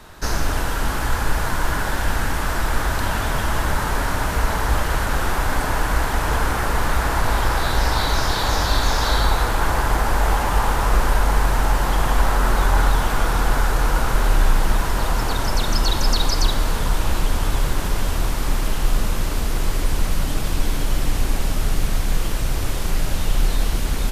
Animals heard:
Black-throated Blue Warbler, Ovenbird